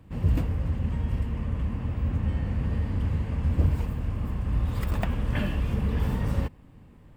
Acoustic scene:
bus